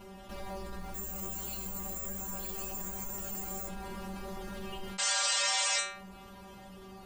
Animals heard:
Red-eyed Vireo